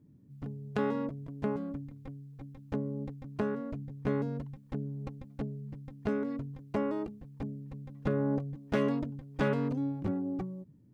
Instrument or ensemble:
acoustic guitar